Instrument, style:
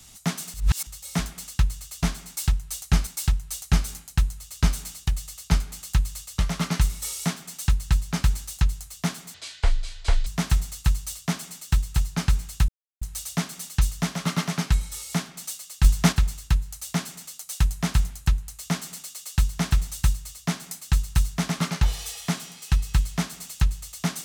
drum kit, rock